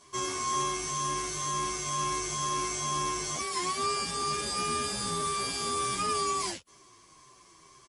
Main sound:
airplane